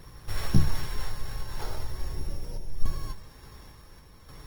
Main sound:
mosquito